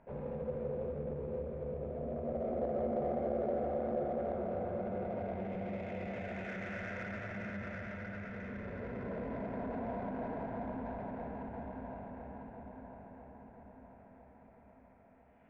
Horror Background Sound or Music
A generic horror track of distorted whale-like moaning. Generally loops well.
Name: Horror Game Background Sound/Music (Loop)
Length: 3:14
Type: Background Loop